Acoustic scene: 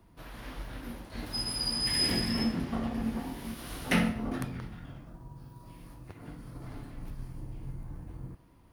elevator